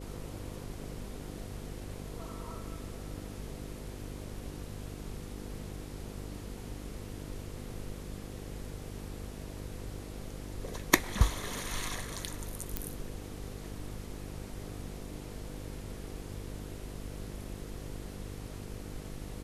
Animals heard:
Canada Goose